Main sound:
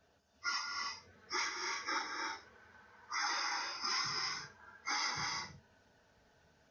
sniff